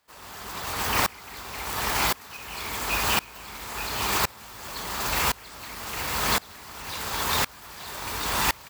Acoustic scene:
park